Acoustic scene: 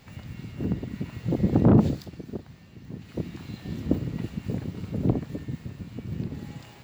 residential area